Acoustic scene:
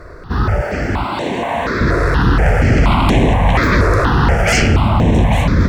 residential area